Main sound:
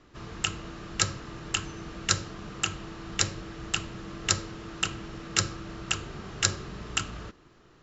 valve